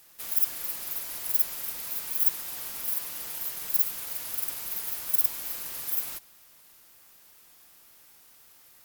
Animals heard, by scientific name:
Pholidoptera griseoaptera